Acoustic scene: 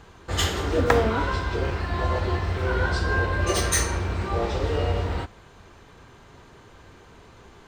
restaurant